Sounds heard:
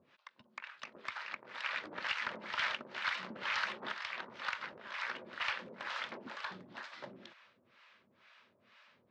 applause, human group actions